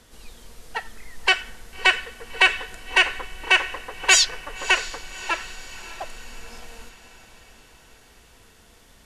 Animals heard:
Chukar, Hawaii Amakihi